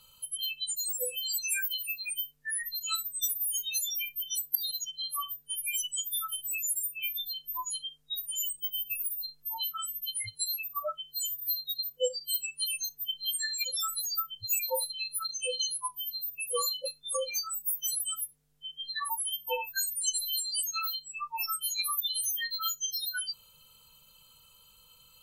Lo-fi sparkle
I've made this sound with my broken old microphone and then edited it in Audacity.
bleep, bleeps, blip, blips, blop, computing, distorted, electronic, glitch, high-pitched, lo-fi, noise, robotic, sparkle